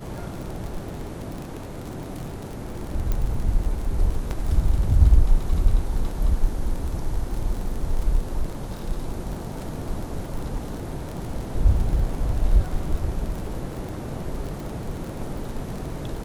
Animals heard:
Canada Goose